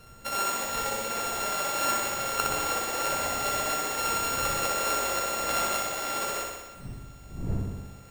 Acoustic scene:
crowded indoor